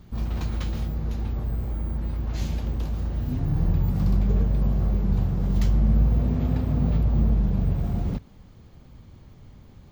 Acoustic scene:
bus